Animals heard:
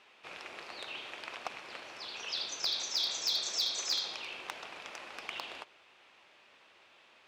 Ovenbird, Red-eyed Vireo